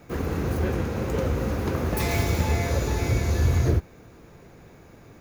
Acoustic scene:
subway